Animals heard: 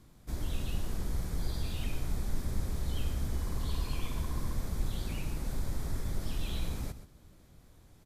Downy Woodpecker, Red-eyed Vireo